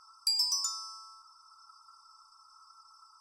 vMax Bells
Short noise/ sound for notifications in App Development.
app, chime, click, development, Ring, sounds